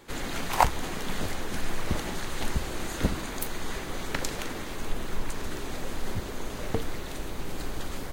splitting logs
a recording from the sound library of Yellowstone national park provided by the National Park Service